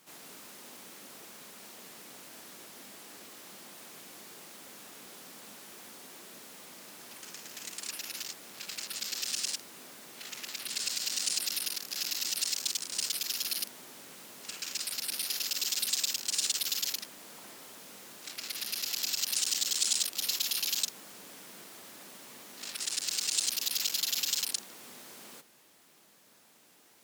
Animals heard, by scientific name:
Chorthippus eisentrauti